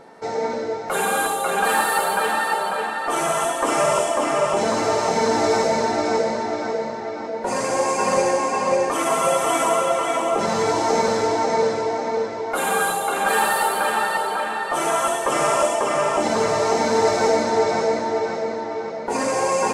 pad i made with layered samples